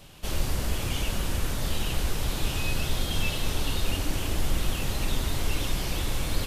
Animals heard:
Hermit Thrush, Ovenbird, Red-eyed Vireo